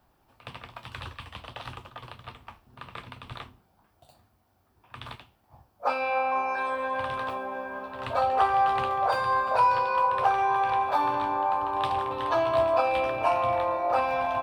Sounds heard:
keyboard typing, phone ringing